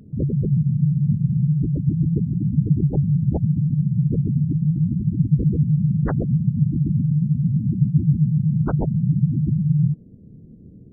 Read the description on the first file on the pack to know the principle of sound generation.
This is the image from this sample:
processed through Nicolas Fournell's free Audiopaint program (used the default settings).